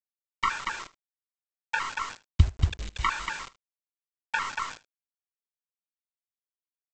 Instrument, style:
drum kit, hiphop